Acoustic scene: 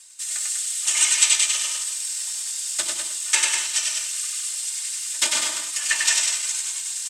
kitchen